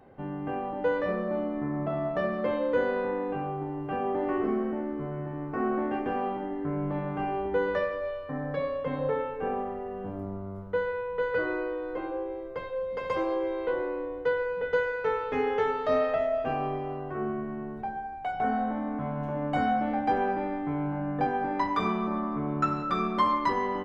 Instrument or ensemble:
solo piano